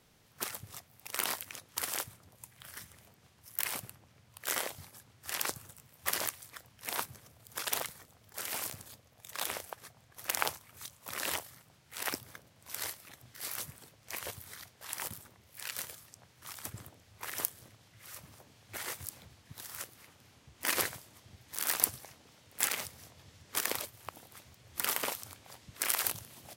Footsteps on the cut wheat